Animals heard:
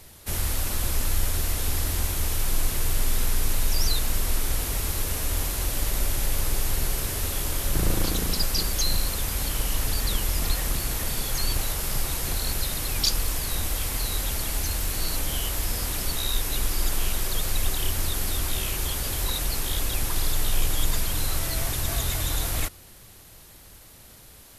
Eurasian Skylark, Warbling White-eye